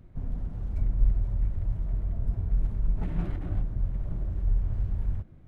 Ambience INT car drive traffic bridge audi quattro windows close rain drops on window (lisbon portugal)
Field Recording done with my Zoom H4n with its internal mics.
Created in 2017.
Ambience, audi, bridge, car, close, drive, drops, INT, lisbon, portugal, quattro, rain, traffic, window, windows